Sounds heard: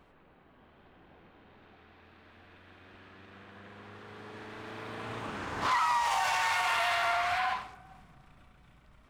engine, car, motor vehicle (road), vehicle